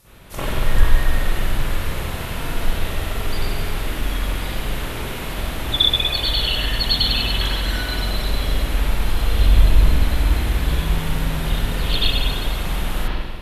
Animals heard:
Eurasian Skylark, Hawaii Amakihi